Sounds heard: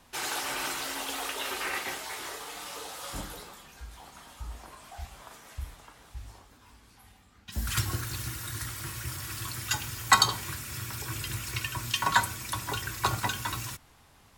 cutlery dishes, footsteps, running water, toilet flushing